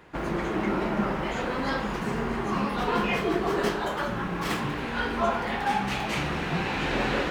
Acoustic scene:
cafe